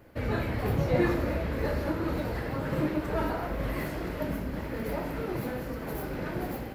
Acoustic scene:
subway station